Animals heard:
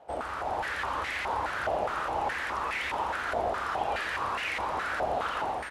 American Robin